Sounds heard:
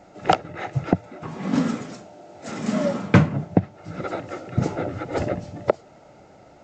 footsteps, wardrobe drawer open close